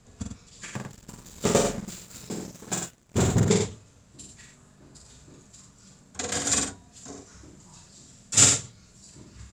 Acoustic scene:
kitchen